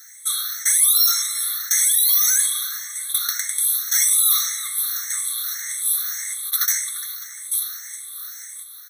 session 3 LBFR Mardoché & Melvin [10]
Here are the recordings after a hunting sounds made in all the school. Trying to find the source of the sound, the place where it was recorded...
sonicsnaps, france, rennes, labinquenais